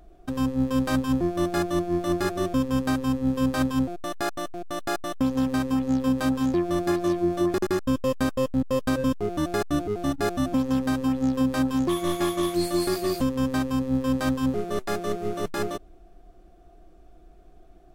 Stupid 8bit loop
180, 8-bit, 8bit, bossa, broken, glitch, hardtek, long-loop, loop, melodic, stupid